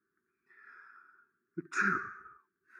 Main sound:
sneeze